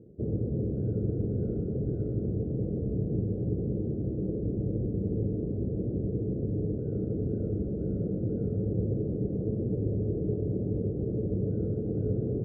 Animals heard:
American Crow